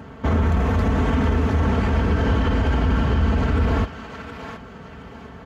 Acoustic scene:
street